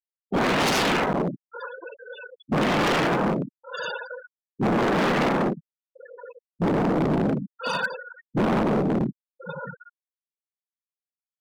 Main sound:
sigh